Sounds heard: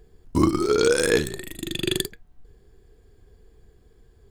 burping and eructation